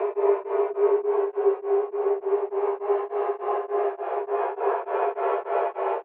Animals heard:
Downy Woodpecker